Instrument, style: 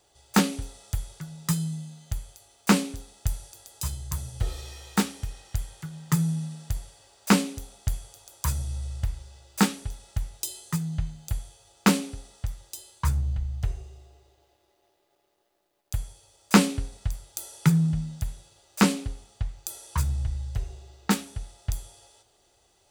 drum kit, soul